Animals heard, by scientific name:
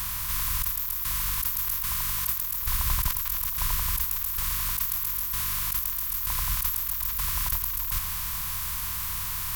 Ephippigerida areolaria